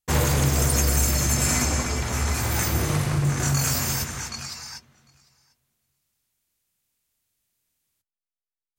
Sci Fi Hit
Sci-fi sound hit.
sound-design, impact, sci-fi, film, dark, cinematic